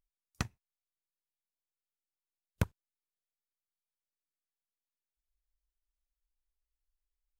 09 Volleyball outdoor hit-2
Panska, CZ